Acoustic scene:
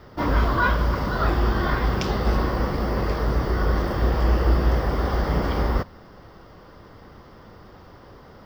residential area